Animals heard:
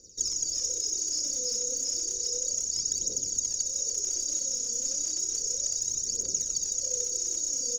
Amazonian Trogon, Gray-fronted Dove, unidentified bird